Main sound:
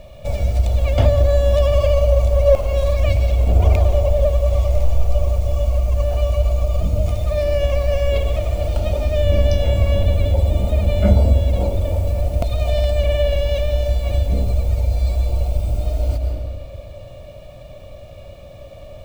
mosquito